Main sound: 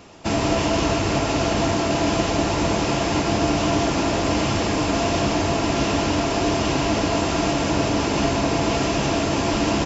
fan